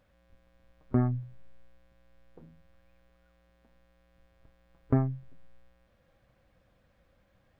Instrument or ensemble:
electric guitar